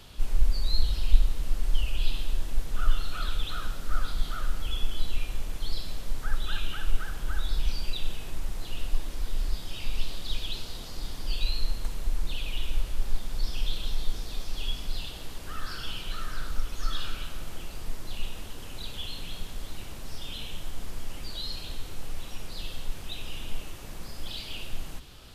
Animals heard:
American Crow, Ovenbird, Red-eyed Vireo